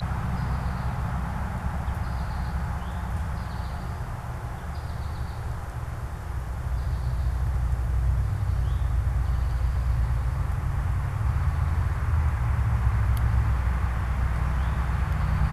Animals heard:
American Goldfinch, Eastern Towhee